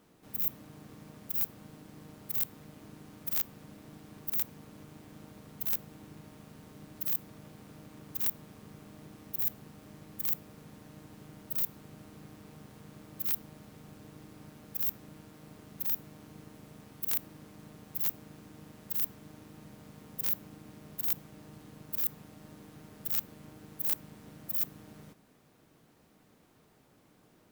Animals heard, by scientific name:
Ephippiger diurnus